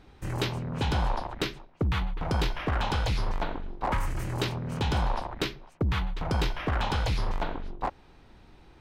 Massive Loop -39
An experimental loop with a melodic bass touch created with Massive within Reaktor from Native Instruments. Mastered with several plugins within Wavelab.
drumloop, minimal, loop, experimental, 120bpm